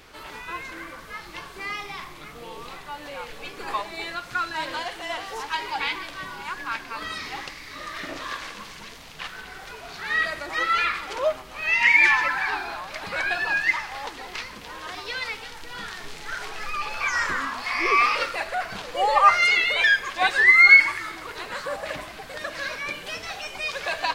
Children playing on a playground in a park (german and ohter languages)
Playground, children, german, outdoor, park, play, playing, playschool, sandbox, yard